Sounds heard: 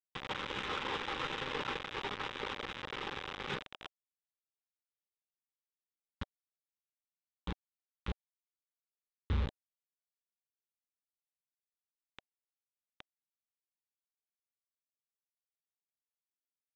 footsteps, running water, toilet flushing